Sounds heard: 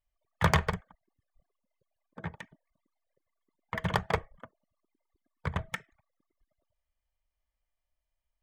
telephone, alarm